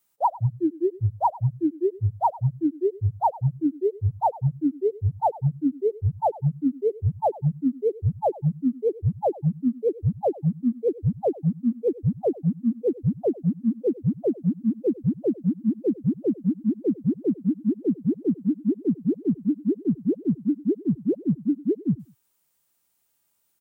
Patch1 Small 3 LFO patch
Part of a little private dare with user gis_sweden.
I had to create a virtual synth patch with 3 LFOs. 2 of the LFOs would modulate the Oscillator and the other LFO was to modulate the Voltage Controlled Amp.
The sound was to last 30s.
The sound starts with a pop because the Oscillator and the LFOs are free-running and there was no instruction to use an Envelope to control the sound volume (so basically the synth is always 'On', whether you press a key or not).
This sound was created using the kamioooka VST from g200kg. The Oscillator was set to sine wave and the 3 LFOs to triangle.
kamioooka, LFO, modular, rhythmic, synth, threelofpatch, virtual-modular, VST-modular